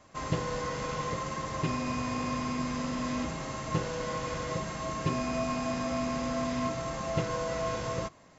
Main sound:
slide rail